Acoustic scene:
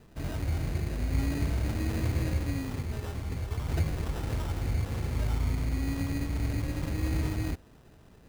bus